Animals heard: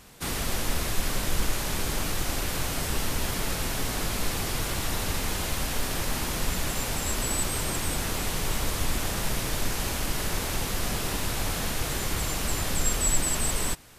Golden-crowned Kinglet